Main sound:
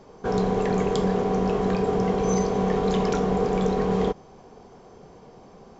pump